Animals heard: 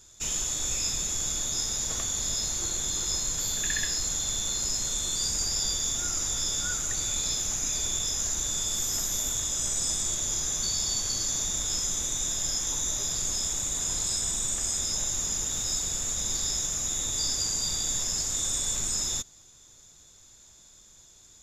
Buckley's Forest-Falcon, Ferruginous Pygmy-Owl, Tawny-bellied Screech-Owl, unidentified bird